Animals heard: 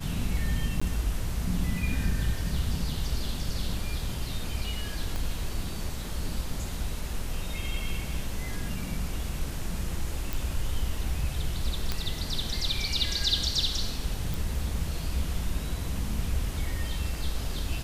Eastern Wood pewee, Ovenbird, Wood Thrush